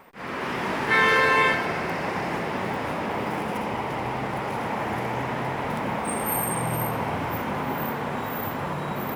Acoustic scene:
street